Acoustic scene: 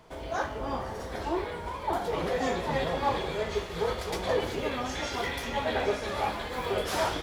crowded indoor